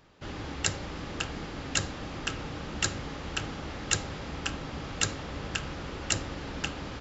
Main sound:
valve